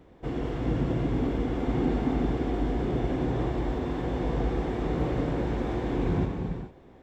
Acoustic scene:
subway